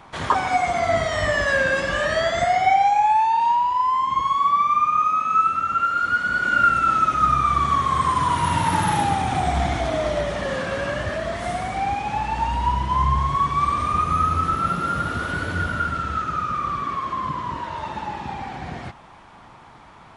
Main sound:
siren